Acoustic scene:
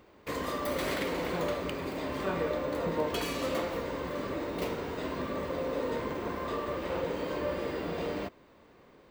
restaurant